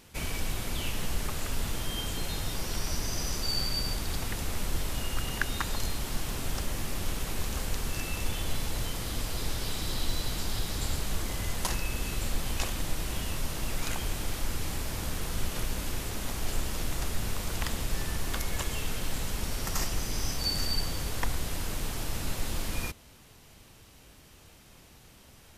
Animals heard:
Black-throated Green Warbler, Hermit Thrush, Ovenbird, Scarlet Tanager